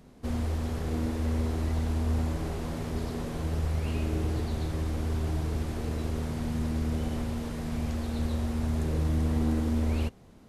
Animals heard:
Great Crested Flycatcher